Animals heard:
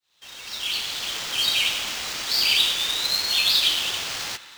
Eastern Wood pewee, Hermit Thrush, Red-eyed Vireo